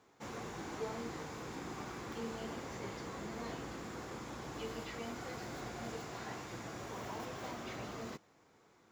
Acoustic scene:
subway